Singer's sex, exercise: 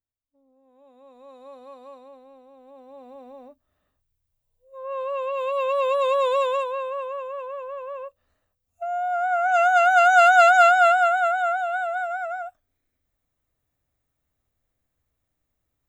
female, long tones